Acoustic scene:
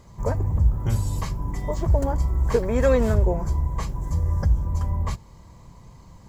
car